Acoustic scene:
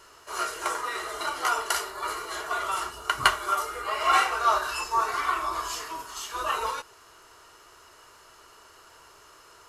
crowded indoor